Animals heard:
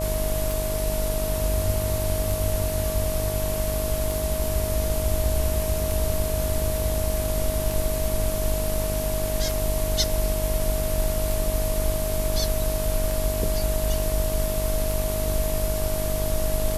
Hawaii Amakihi